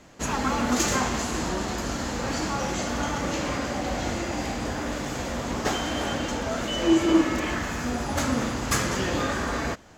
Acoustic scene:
subway station